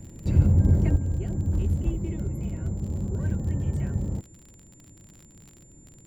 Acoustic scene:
car